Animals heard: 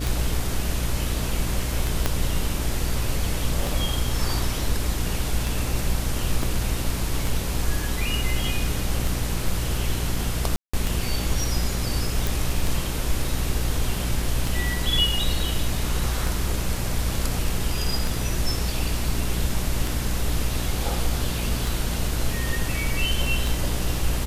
Hermit Thrush